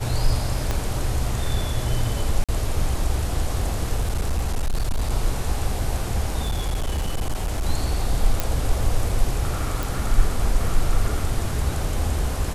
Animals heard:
Black-capped Chickadee, Eastern Phoebe, Yellow-bellied Sapsucker, unidentified bird